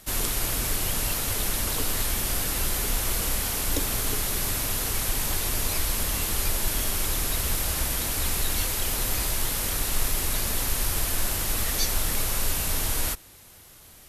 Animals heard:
Hawaii Amakihi